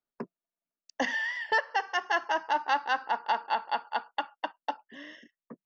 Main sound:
laughter